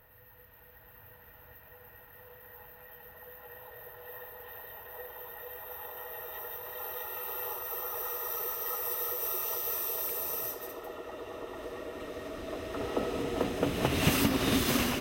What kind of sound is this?
a train passes from left to right. the microphone is near the tracks. recorded with an sony fx1 camera.